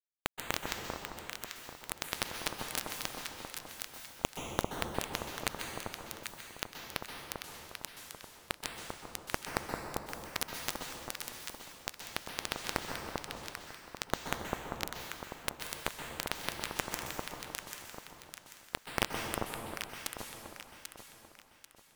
Recorded from Grandstand 1, Circuit Gilles Villeneuve, Montreal GP Practice 1
F1, Formula-one, Montreal